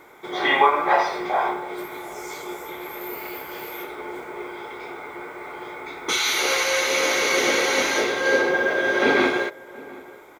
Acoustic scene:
subway